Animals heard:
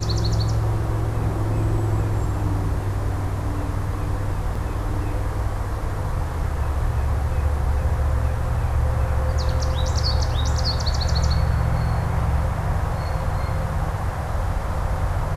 American Goldfinch, Blue Jay